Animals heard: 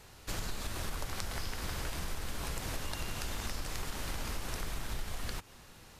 Hermit Thrush, Ovenbird